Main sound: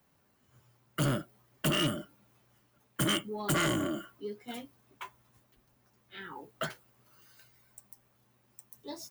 cough